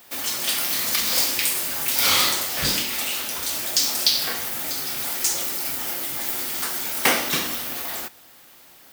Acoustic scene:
restroom